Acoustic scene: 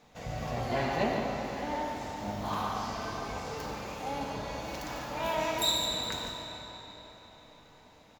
crowded indoor